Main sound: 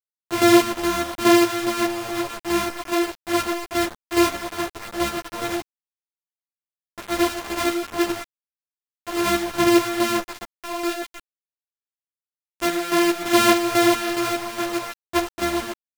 trumpet